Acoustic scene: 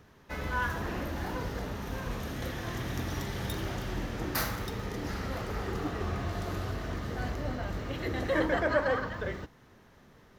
residential area